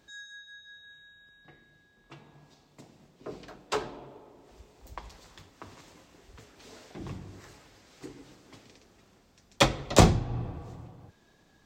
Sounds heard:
bell ringing, door open close, footsteps